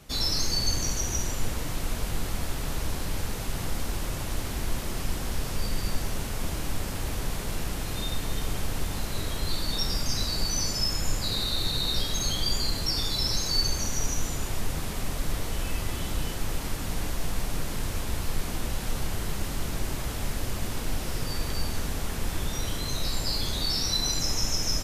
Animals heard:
Black-throated Green Warbler, Hermit Thrush, Winter Wren